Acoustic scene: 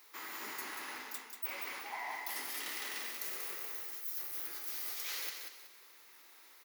elevator